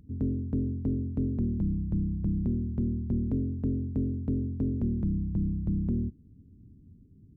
Bass Barkley - 4 bar - 140 BPM (no swing)
Acid-sized sample made with FruityLoops. I can't find out why I didn't make a track with this bass, I remember that I begun one... Anyway, hope you enjoy it!
bass, bigbeat, breakbeat, dance, electro, electronic, fruityloops, loop, music, sample, synth, techno, trance